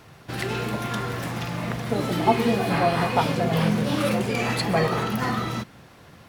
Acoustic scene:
crowded indoor